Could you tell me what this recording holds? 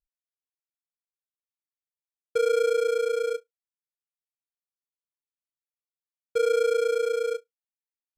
phone ring
office sound FX
office, sound